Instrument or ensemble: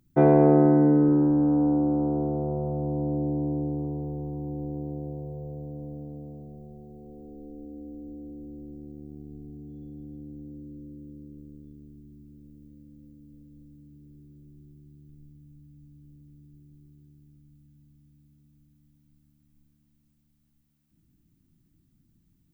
folk harp